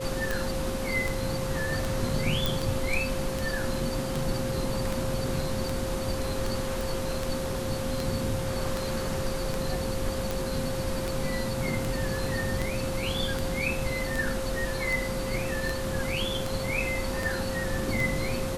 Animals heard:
Yellow-backed Oriole